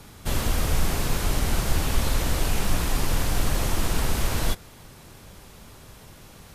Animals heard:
Blue-headed Vireo